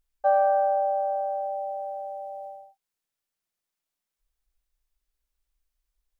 guitar tones 004 string G 19 tone D5+5
This is one note from my virtual instrument. The virtual instrument is made from a cheap Chinese stratocaster. Harmonizer effect with harmony +5 is added